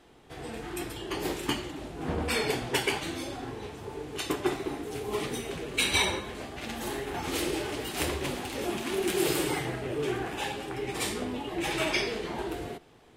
cheap restaurants in japan
ambience, city, field-recording, noise